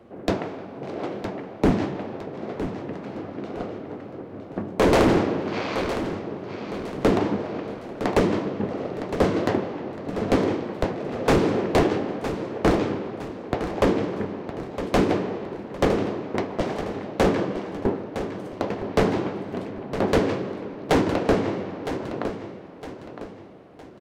Ilotulitus, raketit / Fireworks, rockets on New Year's Eve around midnight and right after
Ilotulitus uudenvuoden aattona Helsingissä lähiössä keskiyöllä ja sen jälkeen. Ilotulitusrakettien vilkasta pauketta lähellä ja kauempana. Suomi 100 v.
Äänitetty / Rec: Zoom H2, internal mic
Paikka/Place: Suomi / Finland / Helsinki
Aika/Date: 01.01.2017
Celebration, Field-Recording, Finland, Finnish-Broadcasting-Company, Firework, Fireworks, Ilotulitus, Juhla, Juhlinta, New-Year, Pauke, Raketit, Raketti, Soundfx, Suomi, Tehosteet, Uusivuosi, Yle, Yleisradio